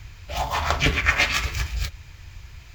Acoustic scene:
restroom